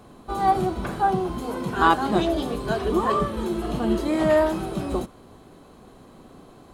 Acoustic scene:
restaurant